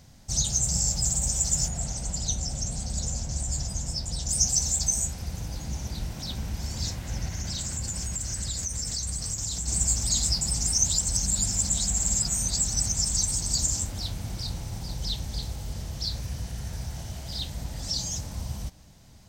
European Goldfinch bird
Recorded with Sound Devices 302 + 2x Primo EM172 Omnidirectional mics. This recording is perfectly looped
bird, birdsong, field-recording, nature